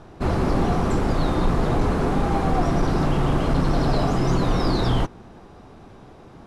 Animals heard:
House Wren, Rufous-collared Sparrow